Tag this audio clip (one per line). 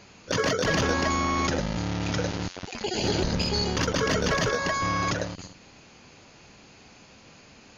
ambient
bent